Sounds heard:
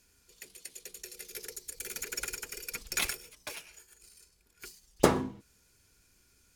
thump and thud